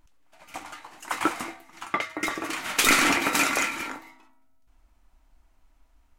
metallic cans on a cement floor